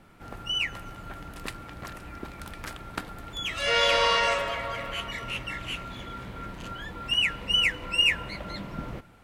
Recorded with Zoom H2N in 4CH Surround
Melbourne, Victoria, Australia
Suburban Train Passes
4CH, City, Surround, Train